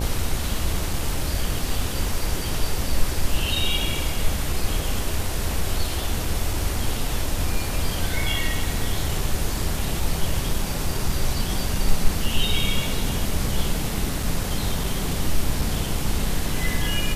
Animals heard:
Red-eyed Vireo, Wood Thrush, Yellow-rumped Warbler